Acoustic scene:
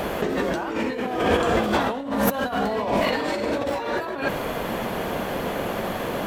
restaurant